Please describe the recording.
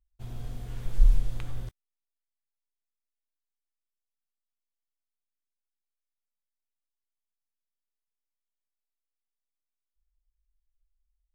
Spoon in coffee cup
A spoon clinking in a coffee cup
spoon, clink